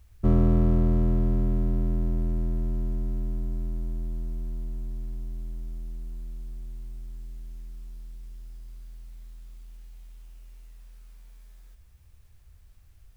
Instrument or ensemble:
fm piano